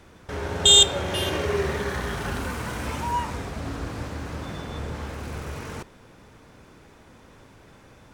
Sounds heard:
motor vehicle (road), vehicle